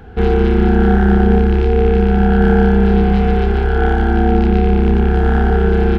Sound of a teleportation device. This sound was created using my modular synth, more specifically a Black Wavetable VCO from Erica Synth and an Mutable Instruments Clouds. Going through a Focusrite Scarlet 2i4 and finally, through Pro Tools
artificial, electromechanics, machine, science-fiction, sci-fi, sfx, teleporter